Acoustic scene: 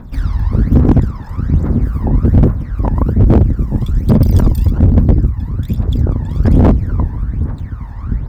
residential area